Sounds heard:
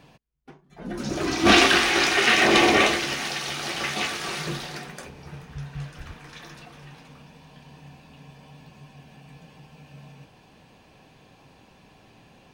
toilet flushing